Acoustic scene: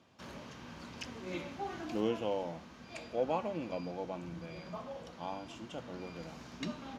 restaurant